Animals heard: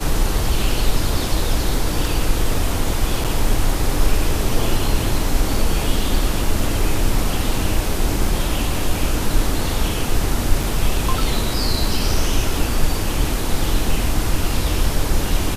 Black-throated Blue Warbler, Ovenbird, Red-eyed Vireo